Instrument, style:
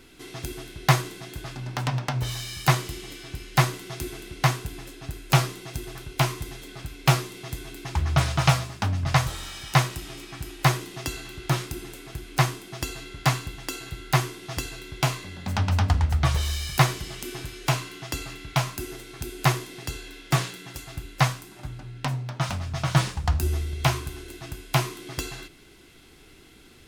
drum kit, rock